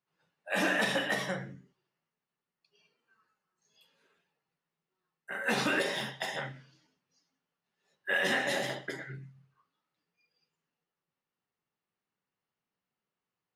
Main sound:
throat clearing